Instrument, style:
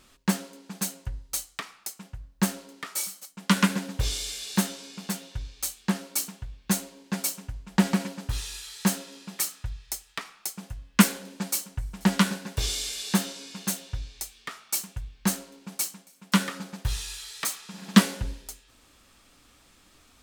drum kit, funk